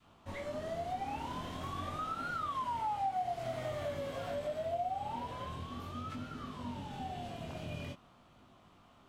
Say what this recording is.
street party 40th anniversary motorcycle rumble and woop sirens and float with salsa band approach Saravena, Colombia 2016
street party 40th anniversary motorcycle rumble and woop sirens and float with band approach (no it doesn't sound like salsa but it's uploaded now) Saravena, Colombia 2016
street, party, band, Colombia